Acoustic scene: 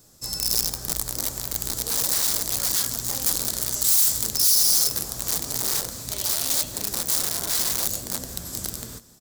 restaurant